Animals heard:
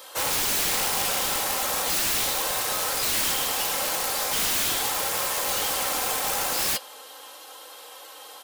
Eastern Wood pewee, Red-eyed Vireo